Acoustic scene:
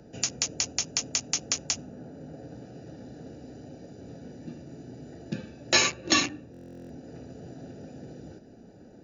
kitchen